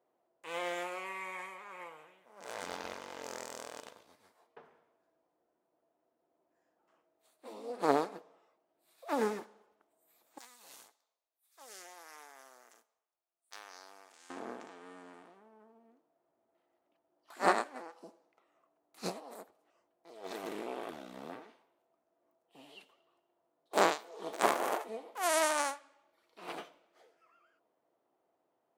several (simulated) farts with small ( toilet ) ambiance and fan in background.